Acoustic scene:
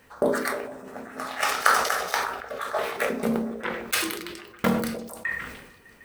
restroom